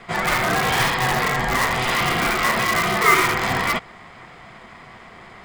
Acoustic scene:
crowded indoor